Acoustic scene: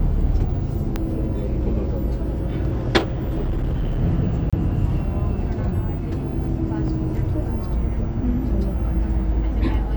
bus